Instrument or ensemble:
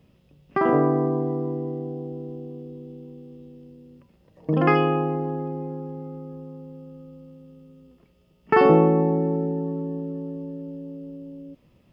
electric guitar